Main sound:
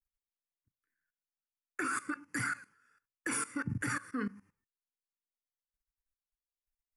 cough